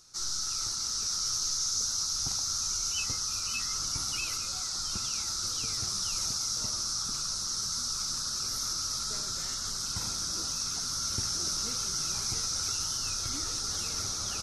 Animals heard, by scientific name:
Magicicada cassini